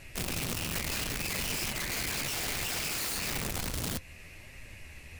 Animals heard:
Hawaii Akepa, Red-billed Leiothrix